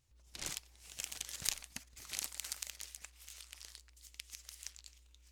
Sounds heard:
crumpling and crinkling